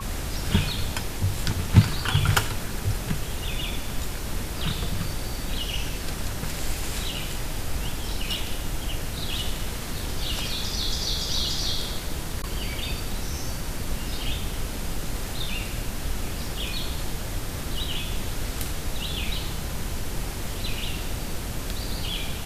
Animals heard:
Black-throated Green Warbler, Ovenbird, Red-eyed Vireo